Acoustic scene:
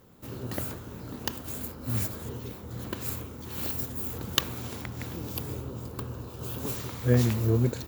residential area